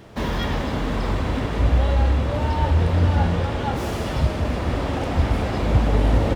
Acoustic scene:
residential area